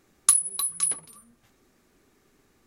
Bullet Casing On Concrete 1
Bullet Casing On Concrete
bullet, casing, concrete, gun, shell